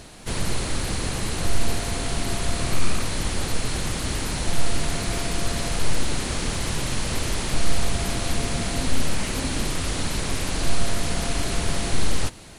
Thunder Frogs Dog
Distant thunder, frogs croaking, some dog barking out into the night.
ambient, field-recording, nature